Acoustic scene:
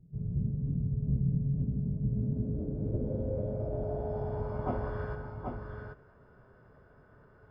subway